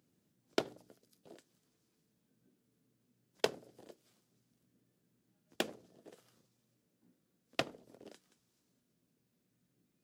46-Hit Soccer Ball Mannequin
Hit Soccer Ball Mannequin